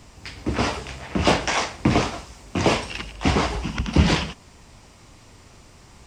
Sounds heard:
footsteps